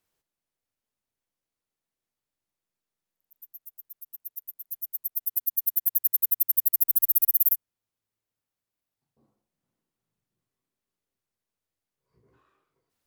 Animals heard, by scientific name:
Platystolus martinezii